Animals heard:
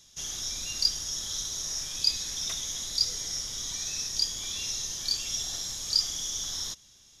Amazonian Motmot, Hauxwell's Thrush, Rufous-fronted Antthrush